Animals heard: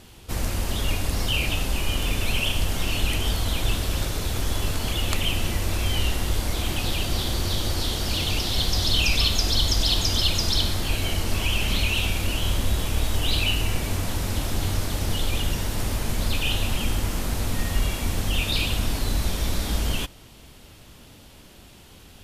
Blue Jay, Ovenbird, Red-eyed Vireo, Scarlet Tanager, Veery, Wood Thrush